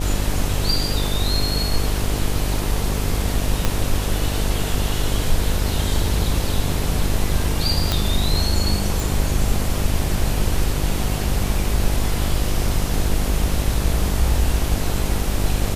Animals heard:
Blackburnian Warbler, Eastern Wood pewee, Ovenbird